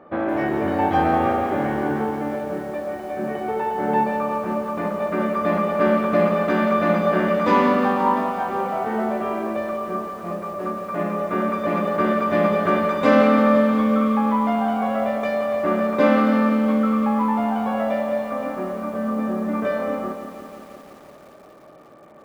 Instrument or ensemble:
solo piano